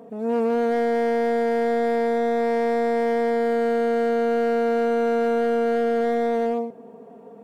Low note (A#) of a plastic vuvuzela played medium.
microphone used - AKG Perception 170
preamp used - ART Tube MP Project Series
soundcard - M-Audio Auiophile 192